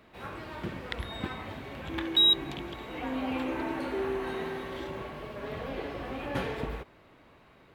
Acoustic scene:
subway station